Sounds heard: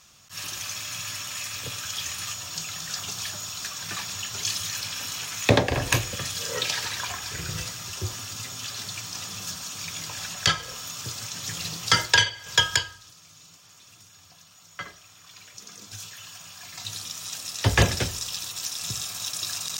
cutlery dishes, running water